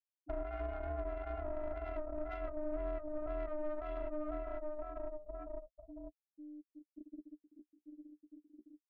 Various flute-like sounds made by putting a mic into a tin can, and moving the speakers around it to get different notes. Ambient, good for meditation music and chill.